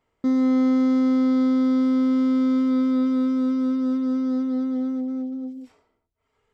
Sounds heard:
wind instrument and woodwind instrument, musical instrument, music